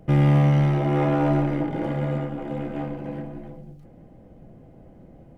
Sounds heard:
bowed string instrument, musical instrument, music